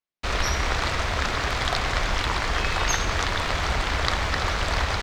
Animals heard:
Hairy Woodpecker